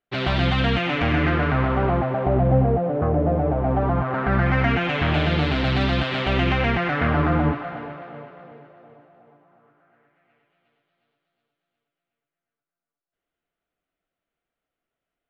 This soundwave is the synthesis of a guitar and a piano, both run through heavy distortion, and looped.
arp, music, electronica, techno